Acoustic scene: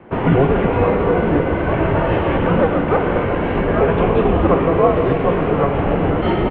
crowded indoor